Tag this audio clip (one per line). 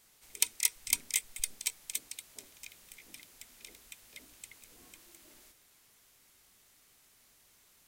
clock
machine
tick-tock
tic-tac
time